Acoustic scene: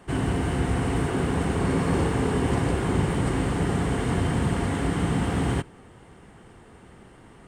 subway